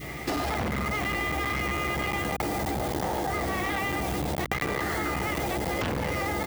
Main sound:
mosquito